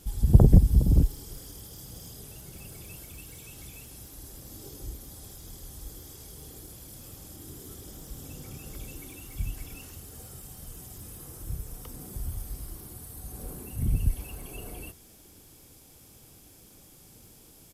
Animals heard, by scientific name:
Neotibicen lyricen